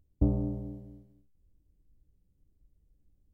Nord Drum TOM 3
Nord Drum mono 16 bits TOM_3